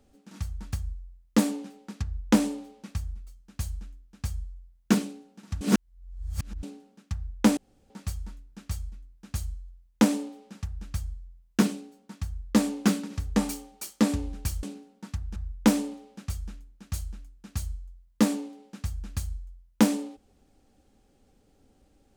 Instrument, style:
drum kit, hiphop